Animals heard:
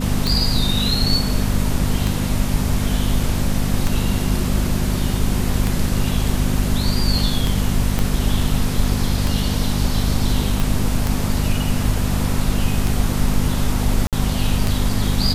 Eastern Wood pewee, Ovenbird, Red-eyed Vireo